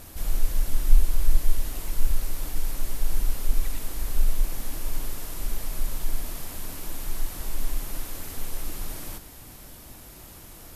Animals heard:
Gray-crowned Rosy-Finch